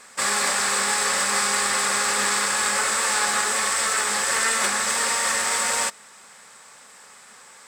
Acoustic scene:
kitchen